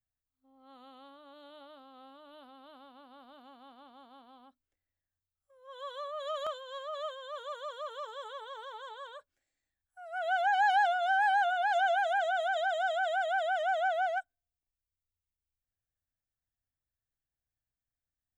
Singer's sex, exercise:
female, long tones